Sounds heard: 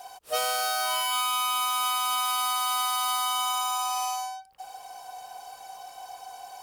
harmonica, musical instrument, music